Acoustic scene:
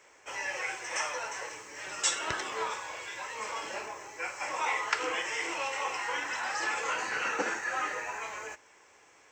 restaurant